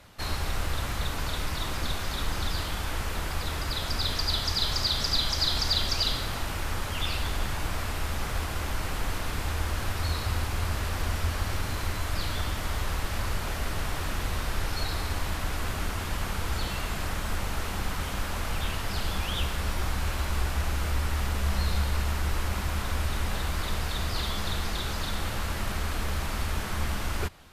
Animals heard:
Blackburnian Warbler, Ovenbird, Red-eyed Vireo